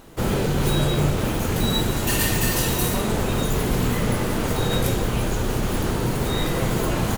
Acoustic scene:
subway station